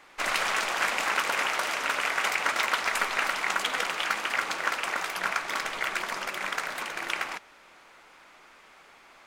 A stereo field recording. This is the applause before the curtain call of a local drama production, recorded at the circle of the Hong Kong Cultural Centre Grand Theatre. Recorded on an iPod Touch using RetroRecorder with Alesis ProTrack.
crowd, indoor, human, theatre, applause